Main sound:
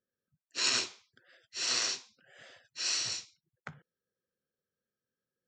sniff